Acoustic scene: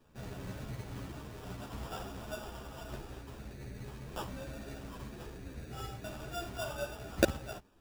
elevator